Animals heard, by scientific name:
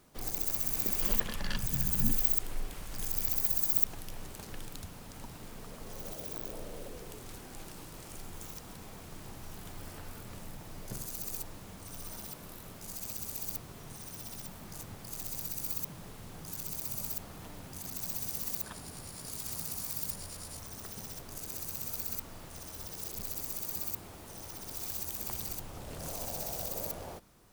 Parnassiana chelmos